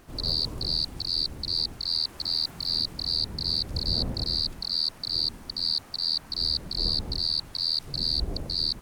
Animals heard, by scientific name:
Eumodicogryllus bordigalensis